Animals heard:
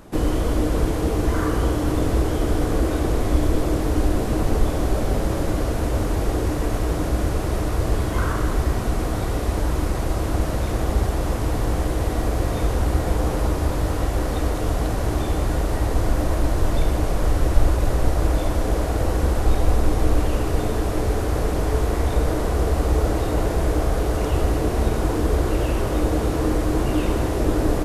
American Robin, Red-bellied Woodpecker